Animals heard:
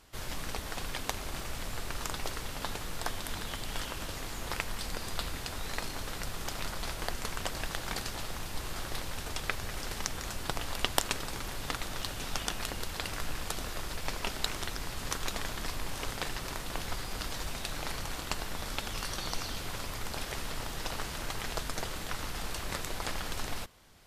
Chestnut-sided Warbler, Eastern Wood pewee, Veery